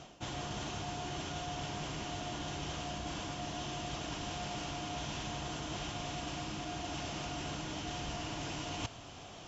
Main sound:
fan